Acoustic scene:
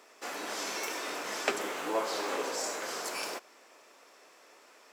restaurant